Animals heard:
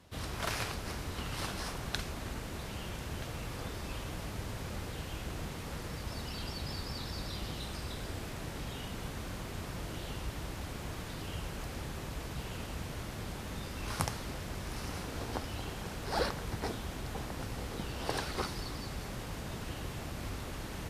Ovenbird, Red-eyed Vireo, Yellow-rumped Warbler